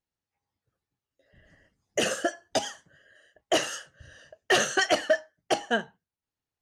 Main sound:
cough